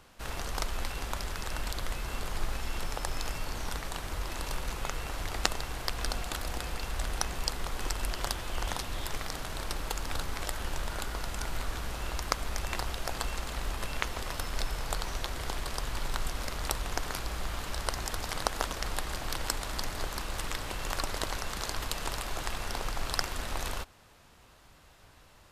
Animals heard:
American Crow, Black-throated Green Warbler, Red-breasted Nuthatch, Scarlet Tanager